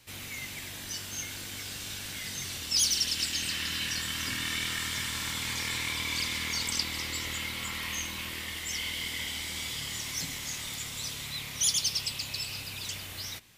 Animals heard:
Speckled Mousebird